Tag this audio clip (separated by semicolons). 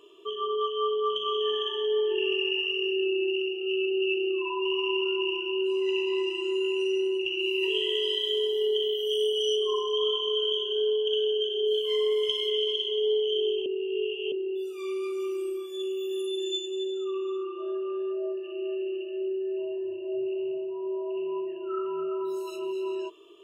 creepy; scary; nightmare; horror; music; haunted; background; ghost; spooky; suspenseful; suspense